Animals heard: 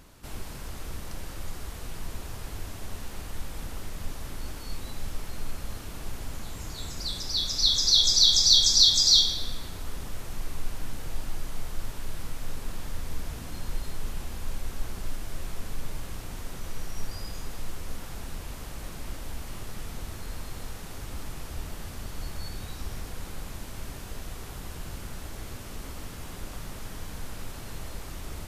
Black-throated Green Warbler, Ovenbird